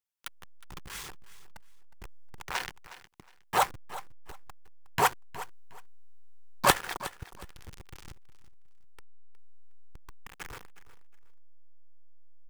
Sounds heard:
fire